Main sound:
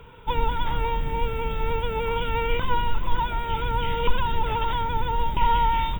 mosquito